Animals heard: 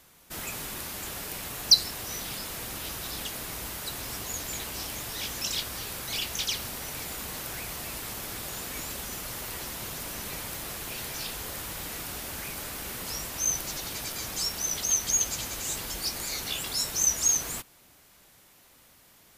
African Gray Flycatcher, White-browed Sparrow-Weaver